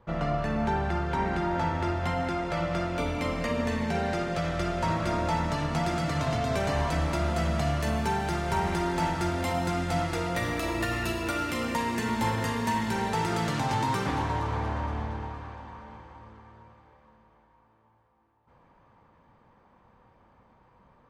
Eerie Piano Intro & Buildup (Without Rev-Crash)
but without the reverse crash for a more smooth ending.
spooky, intro, scary, sound, piano, eerie, buildup, mystical, creepy, moody, custom, melodic